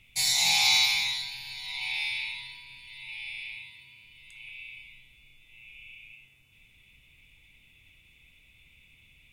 Clang violent swing 2
A metal spring hit with a metal rod, recorded in xy with rode nt-5s on Marantz 661. Swinging backwards and forwards